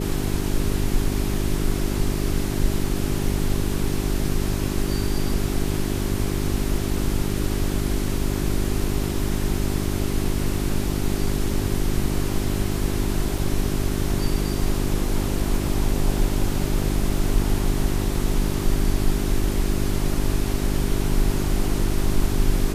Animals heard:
Black-throated Green Warbler